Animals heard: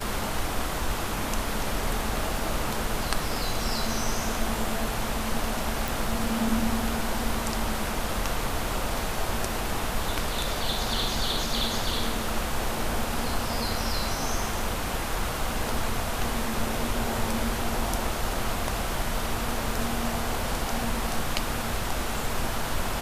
Black-throated Blue Warbler, Blackburnian Warbler, Ovenbird